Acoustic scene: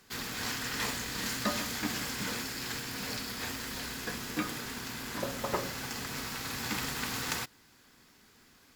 kitchen